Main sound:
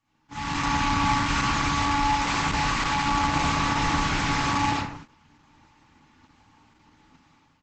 fan